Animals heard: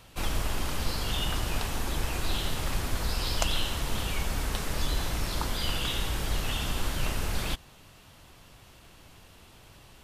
Red-eyed Vireo